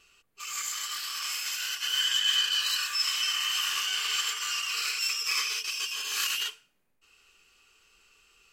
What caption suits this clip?
Fork scraping metal sound, like nails scraping sound